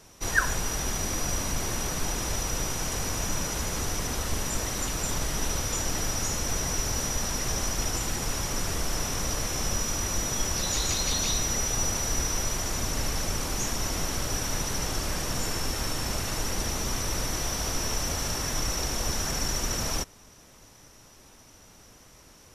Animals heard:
Cinnamon Bracken-Warbler